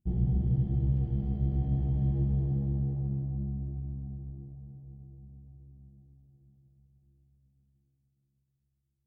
The Fighting Machine Spouting Red Weed with a growl like sound
alien, machine, sci-fi, siren, Waroftheworlds